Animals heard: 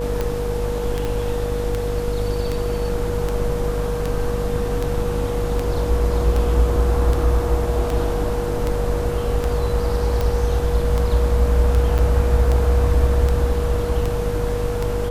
Black-throated Blue Warbler, Broad-winged Hawk, Ovenbird, Red-eyed Vireo